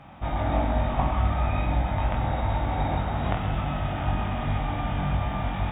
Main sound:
mosquito